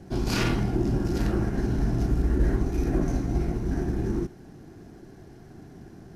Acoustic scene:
elevator